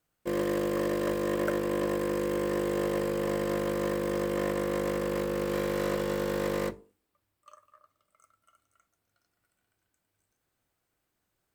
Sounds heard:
coffee machine